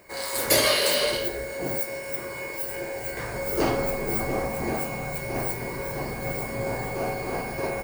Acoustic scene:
elevator